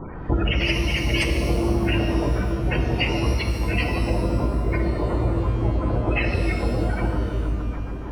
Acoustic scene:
park